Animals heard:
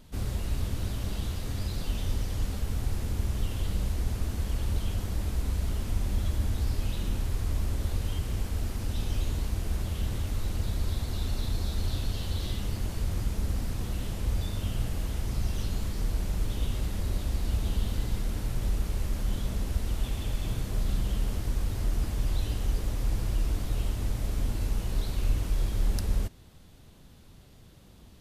American Goldfinch, American Redstart, Ovenbird, Red-eyed Vireo